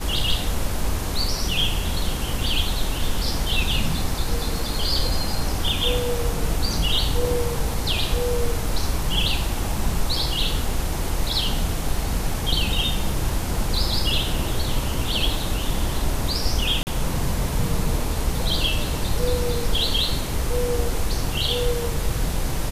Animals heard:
Mourning Dove, Ovenbird, Purple Finch, Red-eyed Vireo, Yellow-rumped Warbler